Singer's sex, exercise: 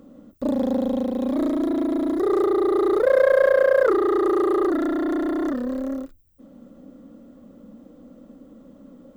female, arpeggios